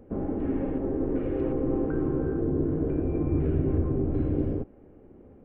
Industrial sounds M/S Recording --> Processed in logic by using (Stretch/reverb/delay/spectral fft)
design, effect, fx, boom, drone, garage, horror, cinema, sound, film, woosh, hits, effects